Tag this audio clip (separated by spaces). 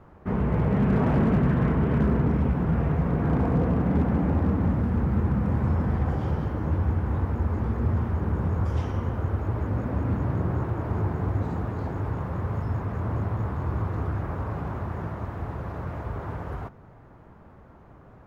airplane congonhas aircraft